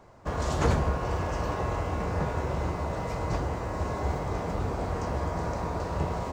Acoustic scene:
subway